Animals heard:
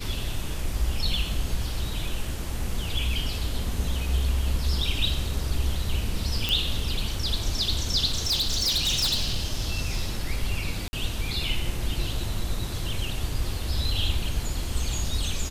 Blackburnian Warbler, Ovenbird, Red-eyed Vireo, Rose-breasted Grosbeak